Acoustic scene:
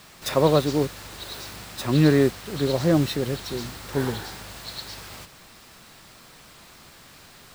park